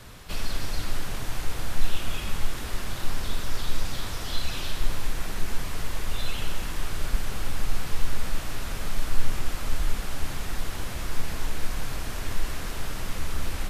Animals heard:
Ovenbird, Red-eyed Vireo